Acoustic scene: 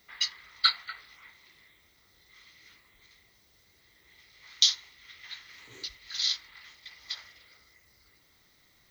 elevator